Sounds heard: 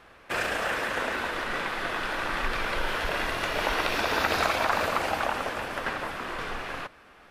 traffic noise and roadway noise, motor vehicle (road), vehicle